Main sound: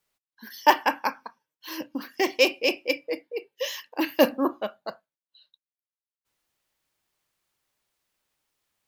laughter